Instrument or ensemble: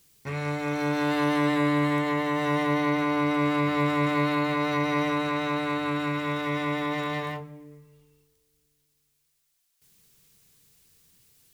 cello